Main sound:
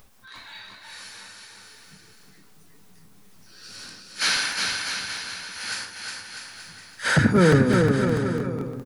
sigh